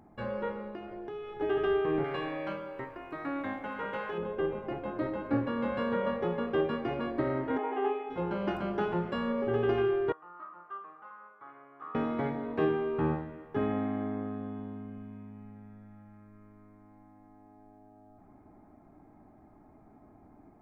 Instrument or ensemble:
solo piano